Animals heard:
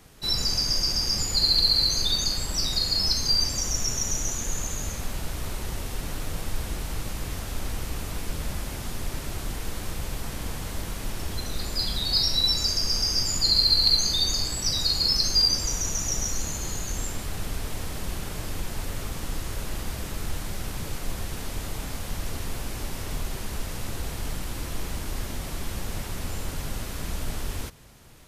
Black-throated Green Warbler, Winter Wren